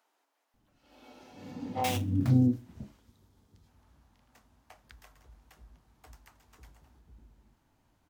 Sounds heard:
keyboard typing